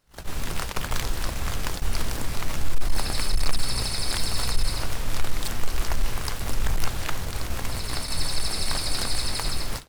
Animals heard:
Dark-eyed Junco